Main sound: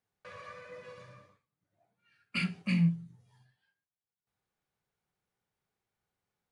throat clearing